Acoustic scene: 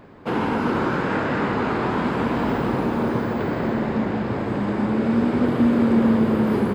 street